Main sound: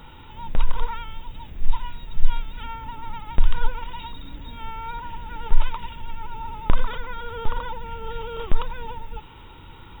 mosquito